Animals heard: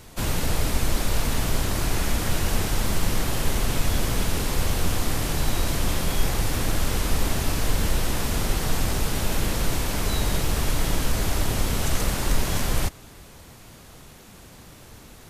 Black-capped Chickadee